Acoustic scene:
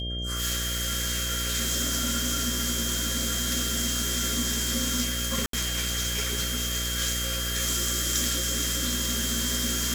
restroom